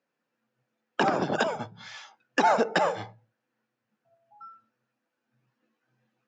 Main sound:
cough